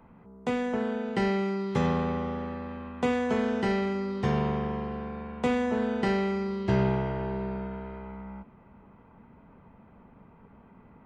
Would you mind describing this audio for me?
short slow piano piece. i made this in Garageband.